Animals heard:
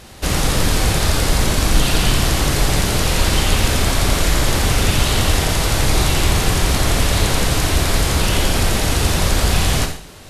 Red-eyed Vireo